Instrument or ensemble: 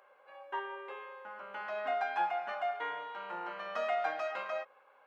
solo piano